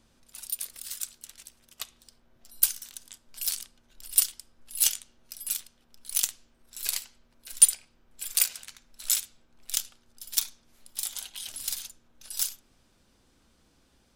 SE MATERIALS metal rattle many items
clang, metal